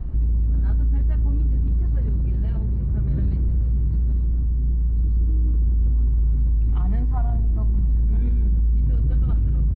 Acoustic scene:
car